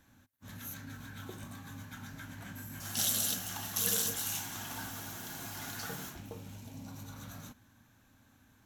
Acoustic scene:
restroom